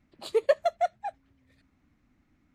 a happy woman giggling